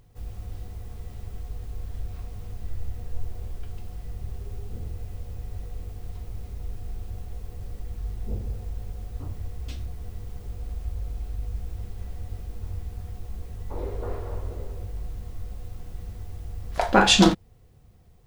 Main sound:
mosquito